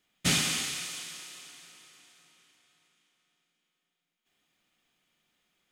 Punchy snareclap
A punchy, heavily processed snareclap with reverb.
snareclap, snare